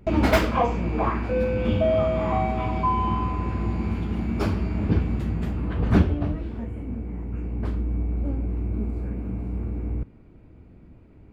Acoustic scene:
subway